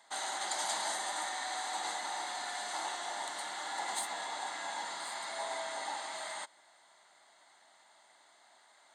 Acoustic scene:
subway